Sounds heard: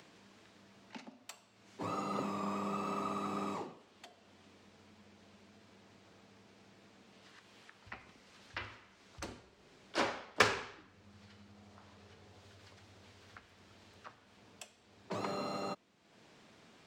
coffee machine, footsteps, window open close